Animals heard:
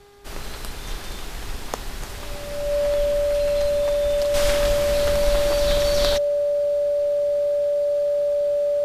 Black-capped Chickadee, Ovenbird